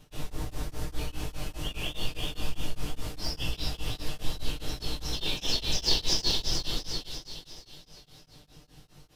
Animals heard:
Ovenbird, Red-eyed Vireo